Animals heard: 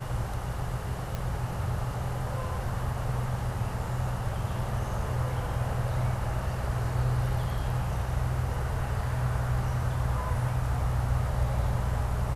Canada Goose